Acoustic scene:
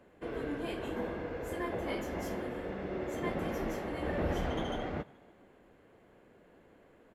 subway